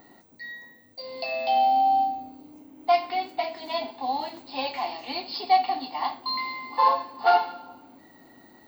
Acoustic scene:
kitchen